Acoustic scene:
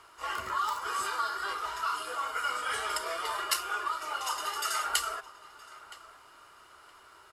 crowded indoor